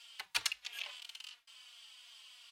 Door Close 01
Office door. Recorded with Zoom H4n.
close, Door, field-recording, handle, open